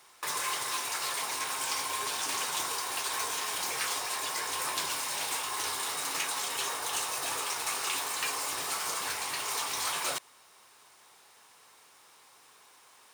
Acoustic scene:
restroom